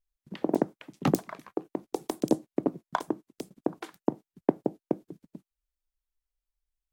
Gun-Shells on Carpet 2
Didn't see any clips for bullet shell/casings falling to a carpeted floor, so I made some. Done using 22. shells, a cheap mic and Sound Forge. This is one clip with several shell/casings hitting the carpet. Ideal for fully automatic gun.
Gun, casing, casing-on-carpet, shell